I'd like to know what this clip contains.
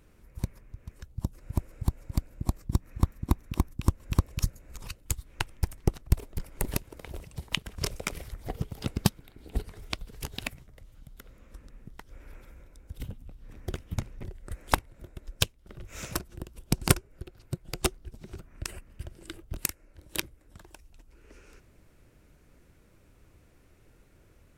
Gravado para a disciplina de Captação e Edição de Áudio do curso Rádio, TV e Internet, Universidade Anhembi Morumbi. São Paulo-SP. Brasil. Utilizado mirofone condensador. Abrindo pote de plástico, mexendo no silicone, esfregando as mãos umas nas outras, estralando o silicone.